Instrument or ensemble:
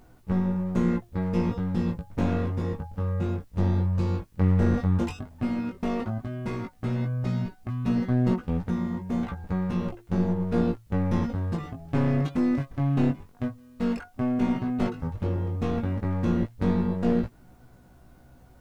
acoustic guitar